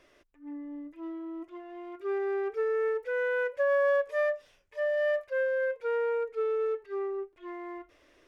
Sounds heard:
wind instrument and woodwind instrument, musical instrument, music